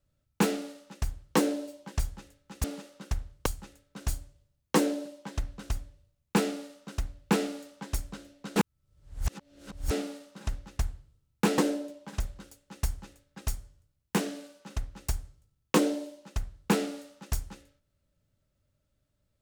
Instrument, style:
drum kit, hiphop